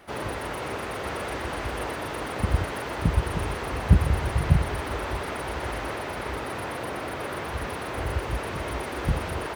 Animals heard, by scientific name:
Tettigonia viridissima